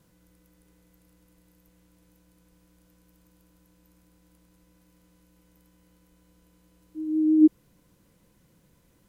Theremin swells (pitch is around an Eb)